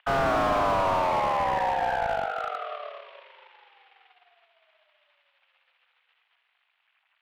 An experiment to see how many sounds I could make from a monophonic snippet of human speech processed in Cool Edit. Some are mono and some are stereo, Some are organic sounding and some are synthetic in nature. Some are close to the original and some are far from it.
processed, voice, sound, falling